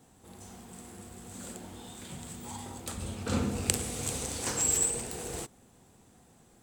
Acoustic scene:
elevator